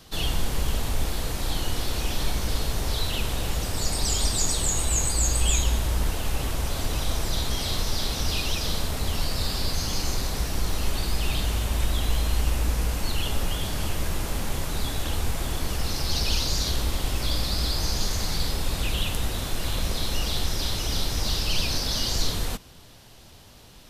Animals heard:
Black-and-white Warbler, Chestnut-sided Warbler, Eastern Wood pewee, Ovenbird, Red-eyed Vireo